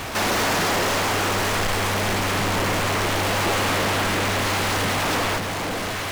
field recording during a walk at the beach on the island of langeoog, north sea / lower saxony. recorded with zoom h2.